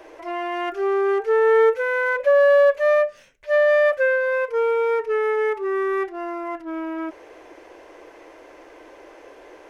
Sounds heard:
wind instrument and woodwind instrument, musical instrument, music